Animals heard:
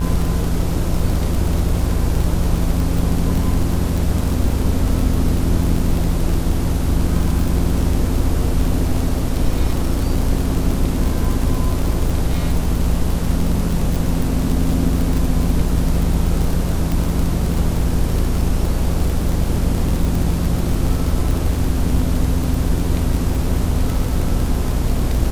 Black-throated Green Warbler